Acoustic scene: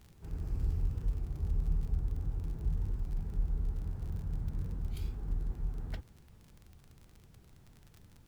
car